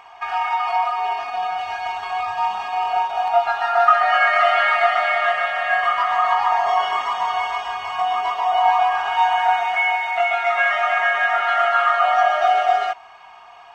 Frenetic TranceFormation
contraction, music, outer, sci-fi, time